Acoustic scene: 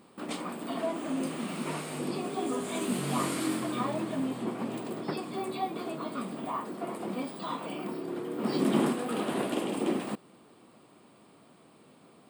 bus